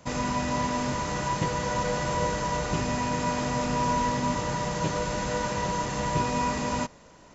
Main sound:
slide rail